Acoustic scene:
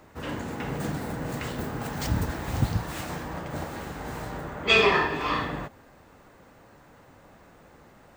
elevator